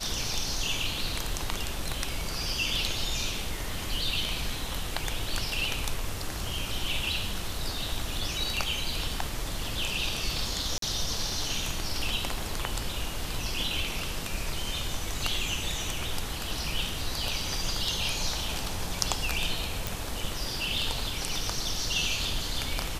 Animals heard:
Black-and-white Warbler, Black-throated Blue Warbler, Chestnut-sided Warbler, Ovenbird, Red-eyed Vireo